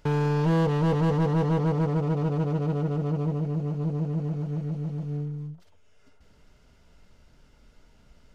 TS tone trill d2
The format is ready to use in sampletank but obviously can be imported to other samplers. The collection includes multiple articulations for a realistic performance.
sampled-instruments, woodwind, vst, jazz, sax, saxophone, tenor-sax